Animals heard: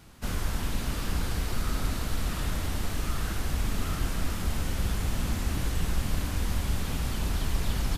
American Crow, Ovenbird, Red-eyed Vireo